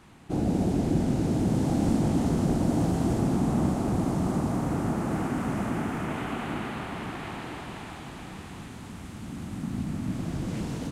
Ocean waves rolling, roaring and breaking on the vast Reynis Beach (near Vik, S Iceland). Shure WL183, FEL preamp, Edirol R09 recorder